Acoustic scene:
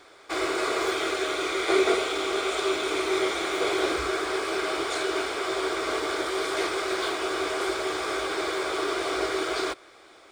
subway